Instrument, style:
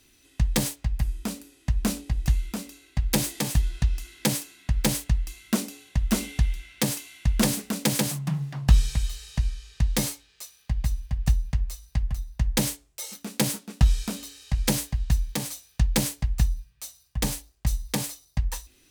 drum kit, rock